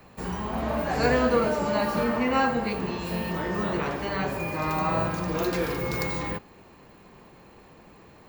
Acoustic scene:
cafe